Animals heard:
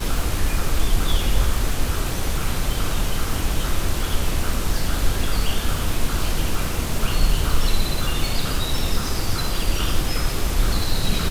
American Crow, Winter Wren